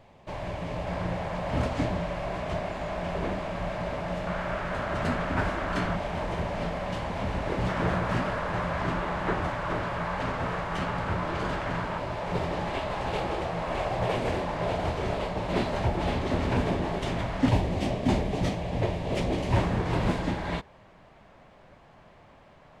between passenger wagons 20130329 3
Sound between passenger wagons. Outdoor.
Recorded: 29-03-2013.
travel, railway